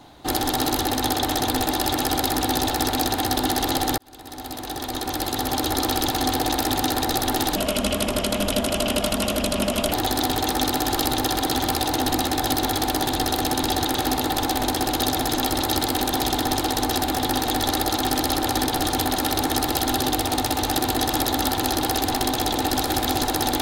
movie projector-02
The sound from our 8mm movie projector, Eumig M, was recorded while showing a film. The sound was recorded rather close (½ m) to the mid of the projector in a well-damped room with a Zoom H4 stereo recorder, mounted on a three-pod.
8mm, film, hobby, movie, projector